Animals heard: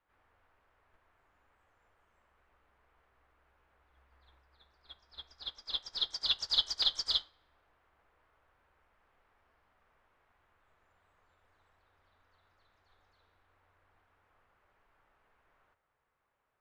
Blackburnian Warbler, Ovenbird